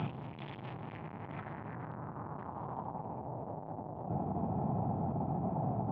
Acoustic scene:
car